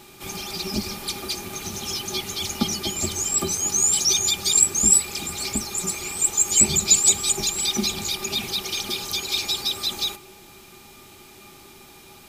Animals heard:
Red-cheeked Cordonbleu, Scarlet-chested Sunbird